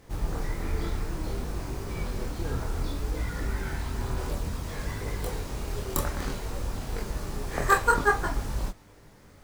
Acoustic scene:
park